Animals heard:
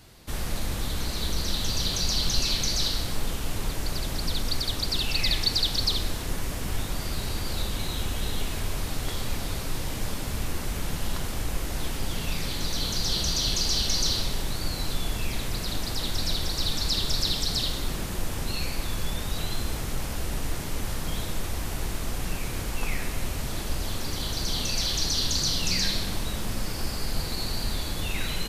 Eastern Wood pewee, Ovenbird, Pine Warbler, Veery